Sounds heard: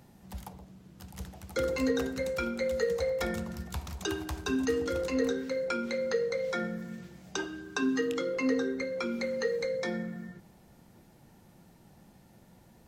keyboard typing, phone ringing